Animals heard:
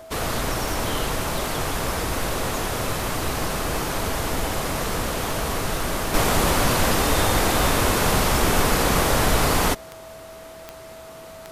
Mountain Chickadee